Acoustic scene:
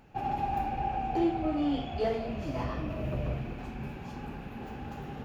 subway